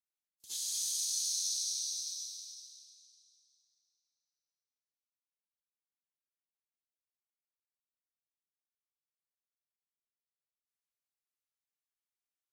door future open
Not quite Star Trek, but something of what an electronic futuristic door might sound like.